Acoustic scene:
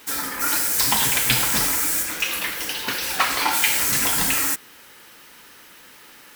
restroom